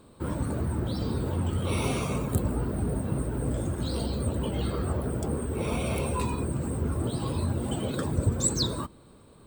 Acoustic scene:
residential area